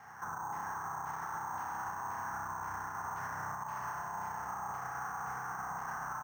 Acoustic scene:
subway station